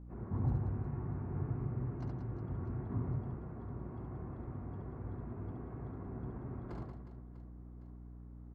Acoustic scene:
car